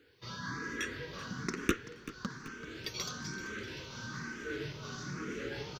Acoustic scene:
crowded indoor